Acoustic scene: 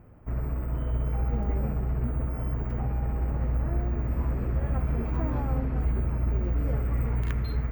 bus